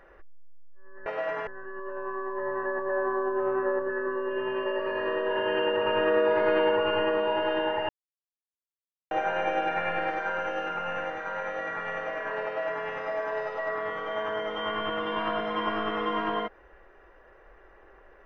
A somewhat cold and quiet series of notes from Reaktor.
ambient, cold, cue, digital, eerie, spooky, synth